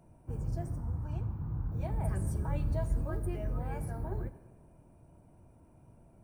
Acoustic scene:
car